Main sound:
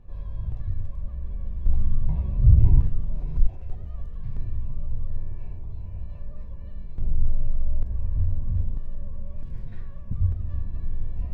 mosquito